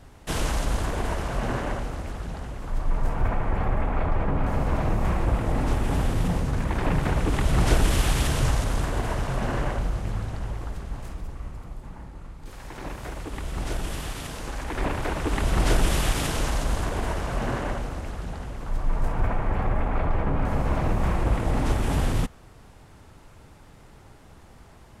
A wave sound fabricated from other sounds:
metal sliding doors, breaking glass and ice falling into water.